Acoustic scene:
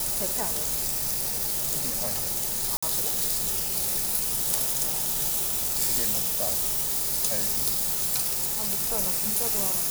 restaurant